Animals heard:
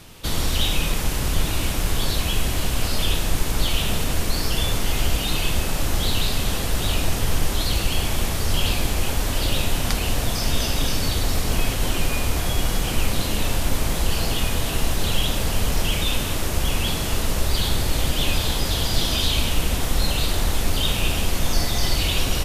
Hermit Thrush, Indigo Bunting, Ovenbird, Red-eyed Vireo